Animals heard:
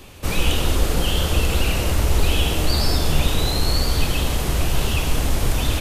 Eastern Wood pewee, Red-eyed Vireo, Scarlet Tanager